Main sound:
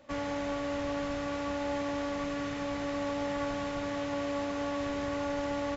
fan